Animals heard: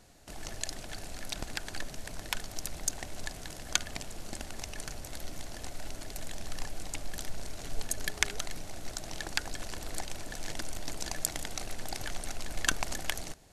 Hawaiian Petrel